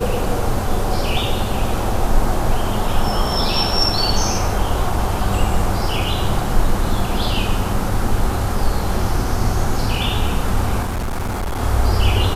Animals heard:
American Robin, Black-throated Blue Warbler, Black-throated Green Warbler, Red-eyed Vireo